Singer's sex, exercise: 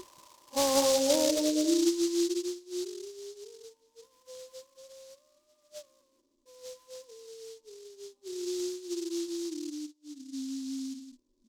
female, scales